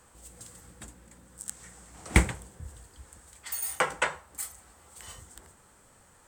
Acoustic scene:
kitchen